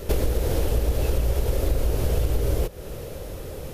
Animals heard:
Red-eyed Vireo